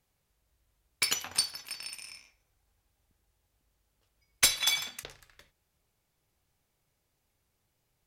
Astioita rikki / Cups, plates, small porcelain objects fall and break on the floor, splinters tinkle
Pieniä posliiniastioita, kuppeja, lautasia, putoaa ja rikkoutuu lattialle, sirpaleiden helinää.
Äänitetty / Rec: Analoginen nauha / Analog tape
Paikka/Place: Yle / Finland / Tehostearkisto, studio / Soundfx archive studio
Aika/Date: 1973
Astiat, China, Cup, Fall, Field-Recording, Finland, Finnish-Broadcasting-Company, Posliini, Pudota, Rikkoutua, Soundfx, Yleisradio